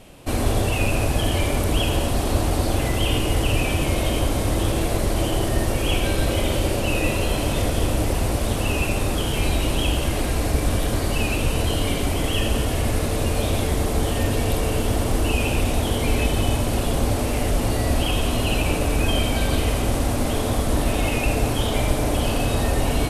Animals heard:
American Robin, Wood Thrush